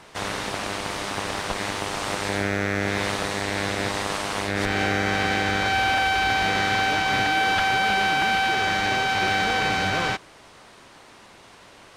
AT&T Cordless Phone in charger with station AM Radio
Electro-magnetic interference from an AT&T; cordless phone handset CL82301 charging in the charger when held and moved around near the internal Ferrite antenna on the back right of a 13-year-old boombox. The radio was set to 580 KHZ WIBW from Topeka. You can hear the station in and out as the signal from the phone waxes and wanes as I move it around the back of the radio. Recorded with Goldwave from line-in. You hear the signal to the base unit which is a low pulsed buzz, as well as the processor noise as it's charging. It's a single tone as opposed to the shifting tones when it's on standby.
EMI, am-radio, radio-interference, tone, radio, glitch, cordless-phone, beep, wibw, human, interference, male, voice